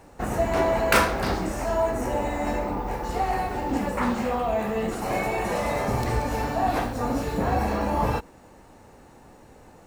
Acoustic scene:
cafe